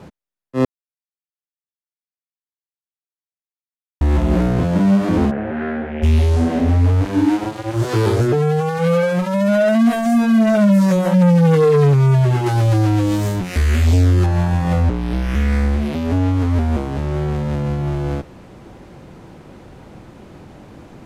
0 Coast Hardware modular synth sound design
Edited sounds from the Make Noise 0 Coast synth
0coast, design, hardware, synth